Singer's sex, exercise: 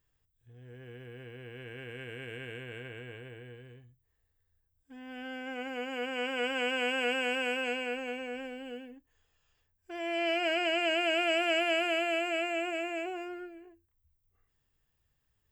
male, long tones